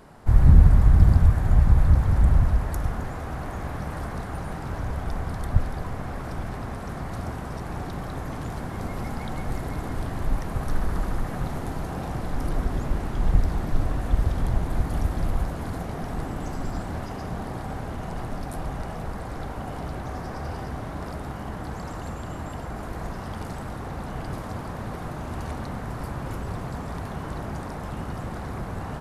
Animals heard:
Black-capped Chickadee, White-breasted Nuthatch